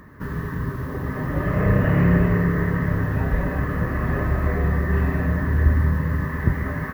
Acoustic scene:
street